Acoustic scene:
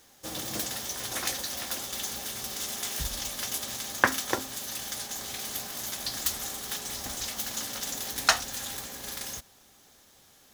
kitchen